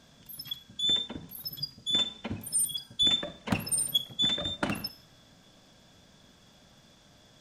CR DoorHingeSqueak
A squeaky hinge of a door opened and closed repeatedly.
door, metal, hinge